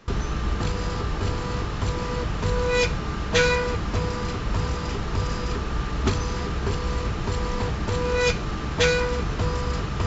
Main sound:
slide rail